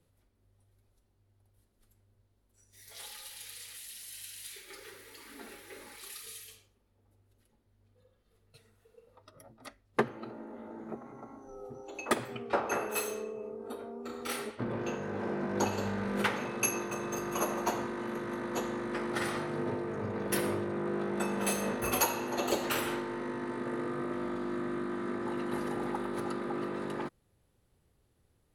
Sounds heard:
coffee machine, cutlery dishes, running water